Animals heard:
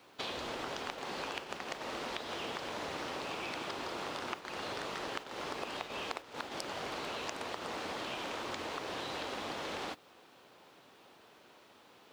Ovenbird, Red-eyed Vireo